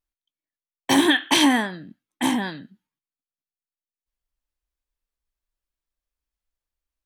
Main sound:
throat clearing